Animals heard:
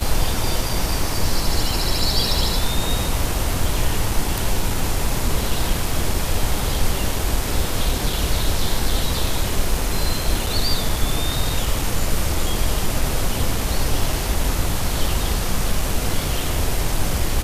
Black-capped Chickadee, Blackburnian Warbler, Eastern Wood pewee, Ovenbird, Pine Warbler, Red-eyed Vireo, Yellow-rumped Warbler